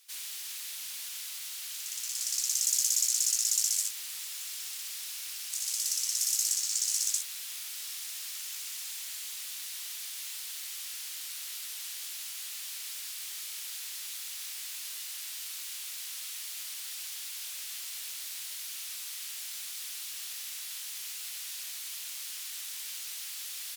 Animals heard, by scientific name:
Chorthippus biguttulus